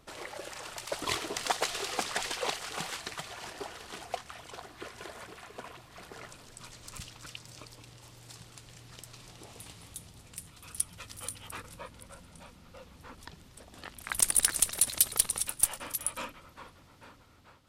Dog splashing in a lake
My dog Chloe splashing around in the lake at Moraine Hills State Park in Illinois. She sniffs at the mic and shakes water off of herself. Some ambient nature sounds as well.